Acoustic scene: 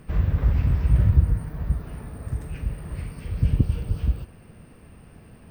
residential area